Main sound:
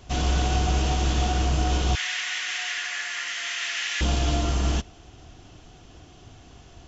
fan